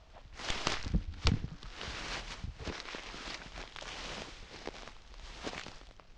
Soft walking through very dry leaves and twigs
autumn, branches, dry, fall, feet, field-recording, footstep, footsteps, forest, leaves, nature, outdoors, path, step, steps, twigs, undergrowth, walk, walking, woods